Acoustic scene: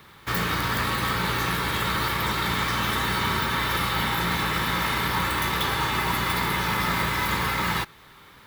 restroom